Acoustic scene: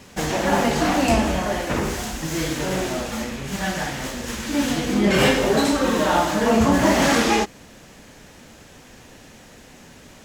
crowded indoor